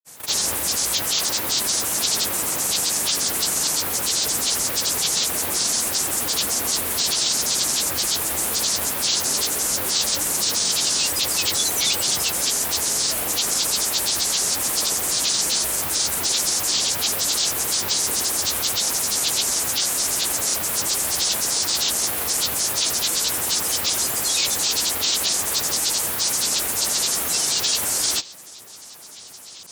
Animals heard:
Winter Wren, Yellow-rumped Warbler